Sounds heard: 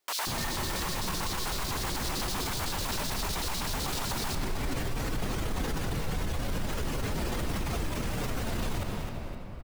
alarm